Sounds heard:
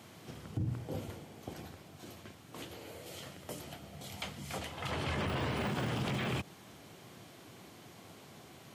footsteps, wardrobe drawer open close